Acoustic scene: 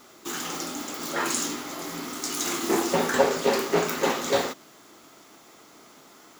restroom